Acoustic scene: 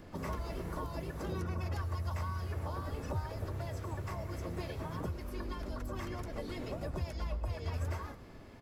car